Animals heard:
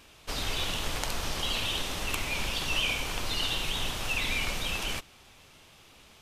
American Robin, Red-eyed Vireo